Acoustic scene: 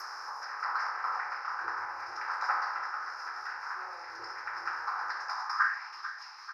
restroom